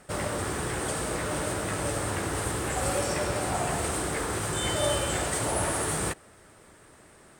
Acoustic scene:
subway station